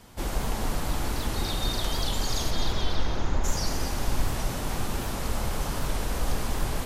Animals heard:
Black-capped Chickadee, Northern Parula, Ovenbird